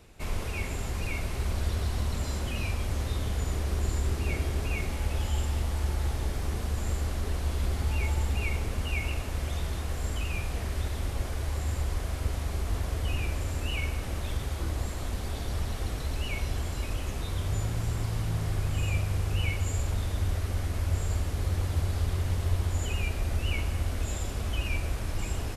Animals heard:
American Robin, Song Sparrow, unidentified bird